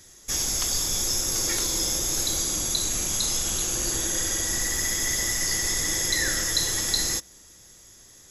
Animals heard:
Buff-throated Woodcreeper, Cinnamon-throated Woodcreeper